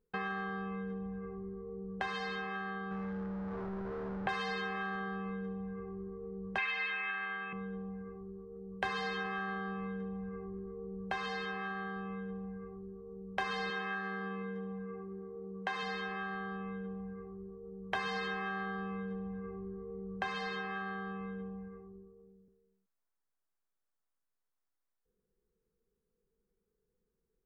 This is a swinging English tuned bell. Another good call bell. Hope you enjoy.
Bells, Church